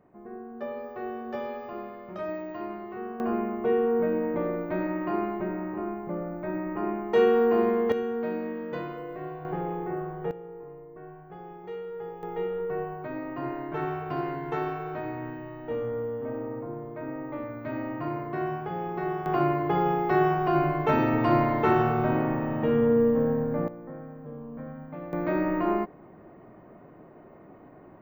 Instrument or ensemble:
solo piano